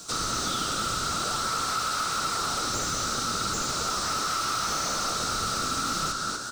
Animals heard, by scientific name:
Magicicada septendecula